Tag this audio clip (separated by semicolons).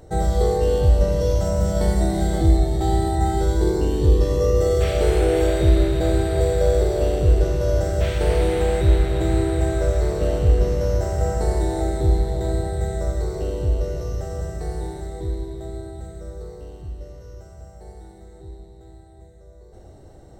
Psychedelic; teaser; Ambient; Elementary; Dreamscape